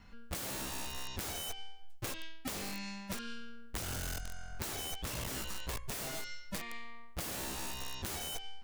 -140 Dried Fungas bass loop dry
futuristic wasteland instrument
bass, distorted, dusty, hard, melody, phase, progression, radiated, western